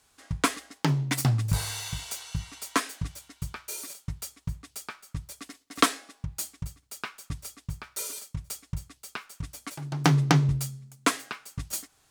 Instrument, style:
drum kit, latin